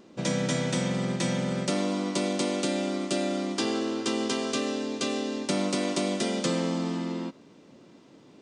Jazz-E Piano
This is a jazz style piano loop created using Korg M1.